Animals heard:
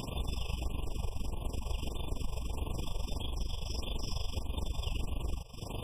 Blue-headed Vireo, Ovenbird